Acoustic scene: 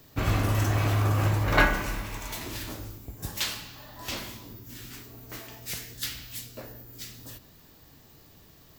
elevator